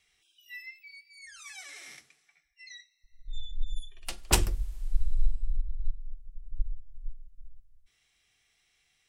A recording of my bedroom door closing.